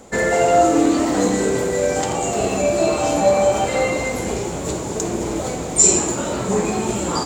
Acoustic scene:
subway station